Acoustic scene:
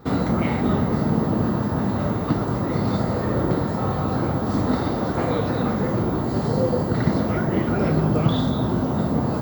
park